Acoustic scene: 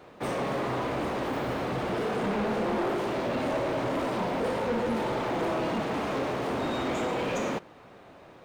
subway station